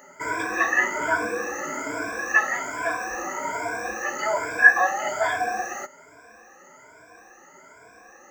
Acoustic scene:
subway